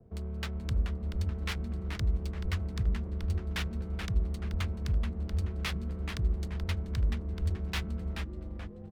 time break no high note
Same sounds as time break but without the higher note towards the end
115-bpm, Beats, Drum, Drum-break, electronic, loop